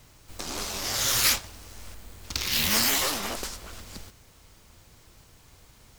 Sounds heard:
zipper (clothing), domestic sounds and home sounds